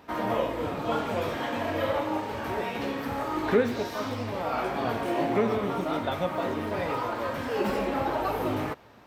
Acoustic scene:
crowded indoor